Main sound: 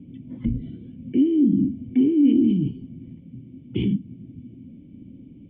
throat clearing